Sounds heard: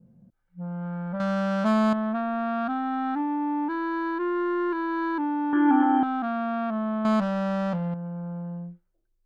wind instrument and woodwind instrument, musical instrument, music